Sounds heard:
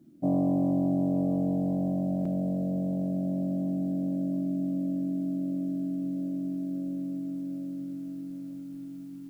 keyboard (musical), musical instrument, music